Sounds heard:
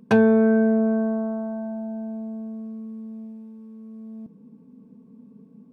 acoustic guitar, guitar, plucked string instrument, musical instrument, music